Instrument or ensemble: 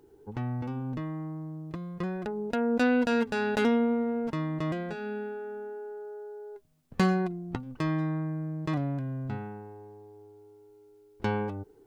acoustic guitar